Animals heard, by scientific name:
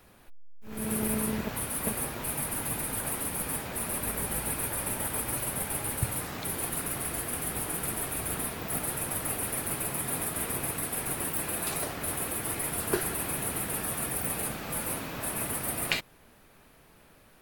Tettigonia viridissima